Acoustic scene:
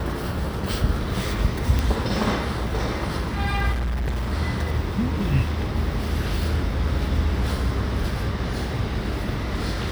residential area